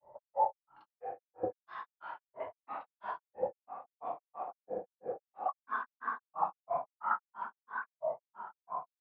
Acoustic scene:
restroom